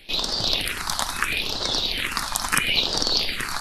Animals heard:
Red-billed Leiothrix